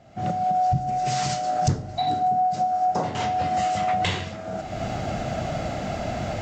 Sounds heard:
bell ringing, footsteps